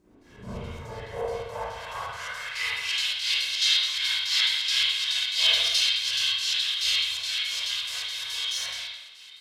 carpet 04c sandals run
Running on carpet: sandals. Recorded with a ZOOM H2 in a basement of a house, normalized with Audacity.
footsteps, footstep